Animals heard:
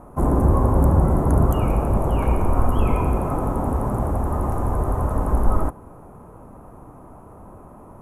American Robin, Canada Goose